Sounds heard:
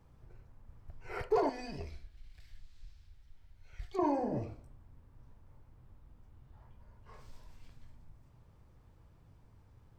dog, domestic animals and pets, animal